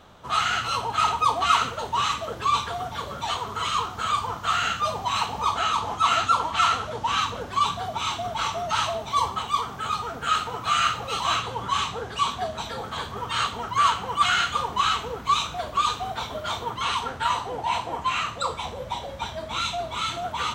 Recorded at the Dallas Zoo. This is a family group of White-eared Titi Monkeys calling. This is their territorial chorus, which starts off with only some quiet calls but gradually builds up towards the end. There are also some crickets and cicadas in the background.
crickets, primate, zoo